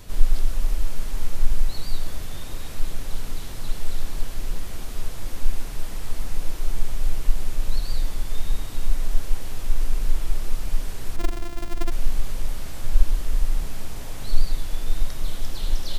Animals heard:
Eastern Wood pewee, Ovenbird